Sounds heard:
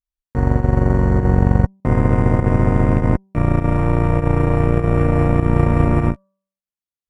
organ, keyboard (musical), musical instrument, music